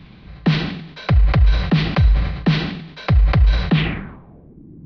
Just a drum loop :) (created with flstudio mobile)
drums, dubstep, loop, synth, beat, drum